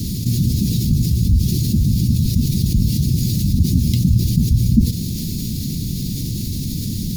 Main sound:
sigh